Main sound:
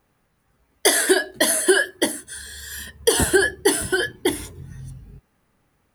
cough